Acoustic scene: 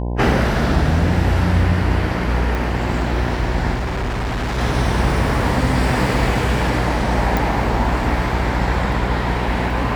street